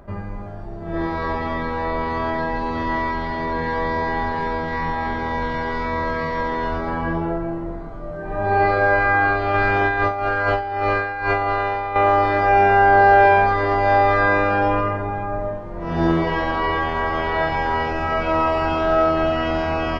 Beware! The heavenly horns are sounding! All those hear should have fear!
Created using a European Police Siren sound clip from the Mixcraft 5 library. Created on 9/10/16 Mixcraft 5 was also used to slow the sounds and alter the pitch and reverb.
heavenly, horns, apocalypse